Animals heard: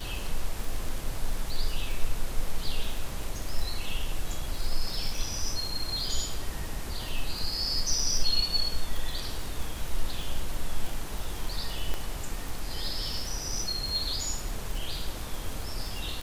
Black-throated Green Warbler, Blue Jay, Red-eyed Vireo